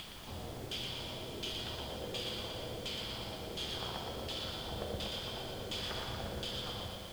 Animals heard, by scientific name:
Psaltoda plaga